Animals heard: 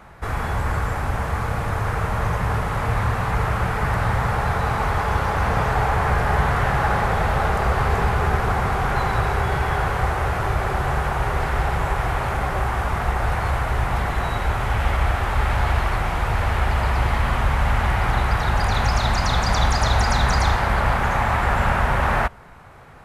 Black-capped Chickadee, Ovenbird